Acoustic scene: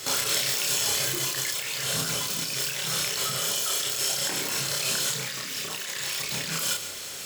restroom